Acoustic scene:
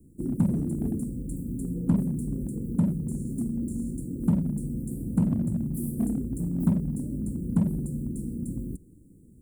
restaurant